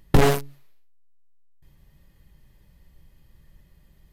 A synthesized horn or trumpet blast being distorted by a modified "My First Pianola" electronic children's toy. The note was originally C